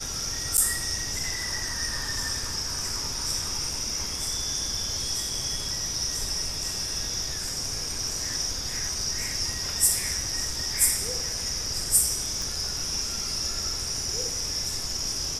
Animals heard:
Amazonian Motmot, Black-faced Antthrush, Collared Trogon, Gray Antbird, Plain-winged Antshrike, Thrush-like Wren